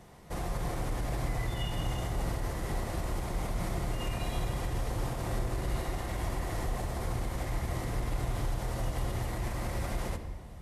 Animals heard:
Wood Thrush